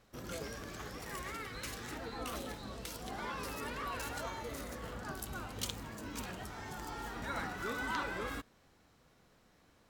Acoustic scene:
park